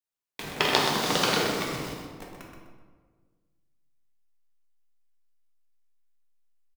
10. abriendo pergamino
foley papel abriendo
page, paper, newspaper, reading